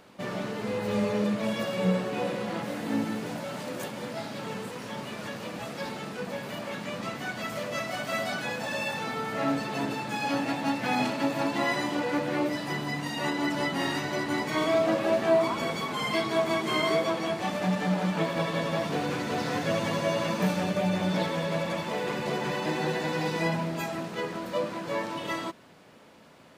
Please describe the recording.
string quartet playing in the streets of Paris